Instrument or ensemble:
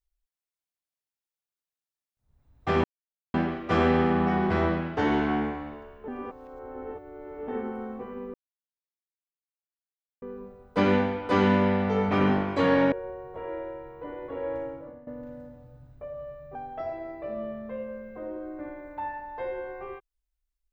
solo piano